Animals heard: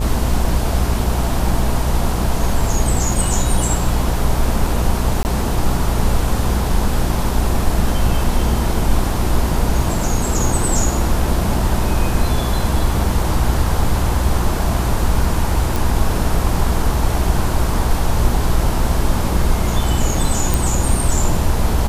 Blackburnian Warbler, Hermit Thrush